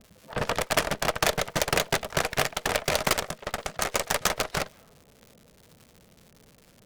I'm shaking something that sounds plastic? Recorded with Edirol R-1 & Sennheiser ME66.